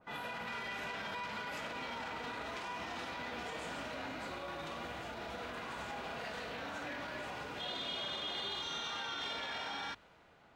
20100711.worldcup.14.celebration
people celebrating the victory of Spain in the 2010 FIFA World Cup final (Spain-Netherlands). Sennheiser MKH60 + MKH30 into Shure FP24 preamp, Olympus LS10 recorder